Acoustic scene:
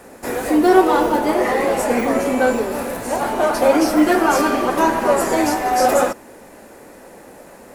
subway station